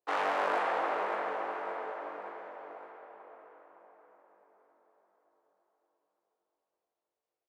Entirely made with a synth and post-processing fx.
cinematic, sfx, sound-design, scary, dramatic